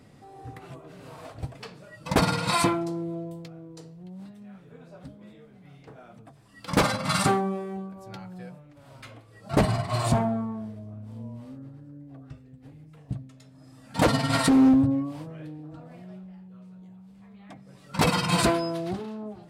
Constant Strum of Intonarumori
futuristic, intonarumori, load, turning